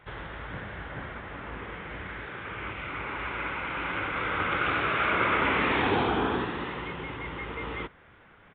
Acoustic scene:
street